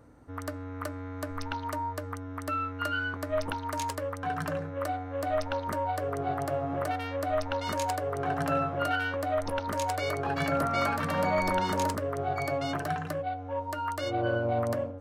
wayside school orchestra
Created to sound like a bizarre orchestra with Seuss-esque instruments. Most 2-second segments are loopable, enabling each section to be called on a cue for a production of Sideways Stories from Wayside School.
Sounds used: